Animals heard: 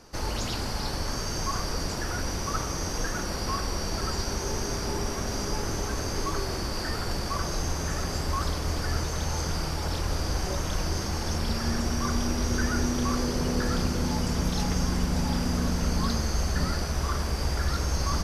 Cabanis's Wren, Gray-cowled Wood-Rail